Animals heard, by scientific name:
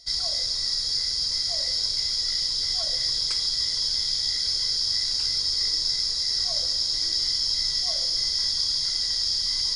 Physalaemus cuvieri